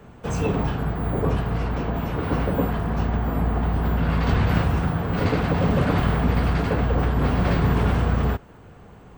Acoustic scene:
bus